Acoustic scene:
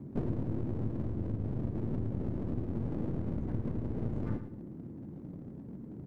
car